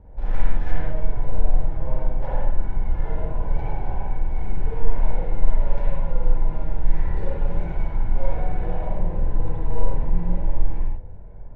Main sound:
mosquito